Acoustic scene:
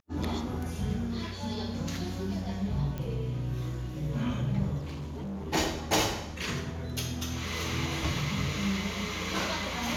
cafe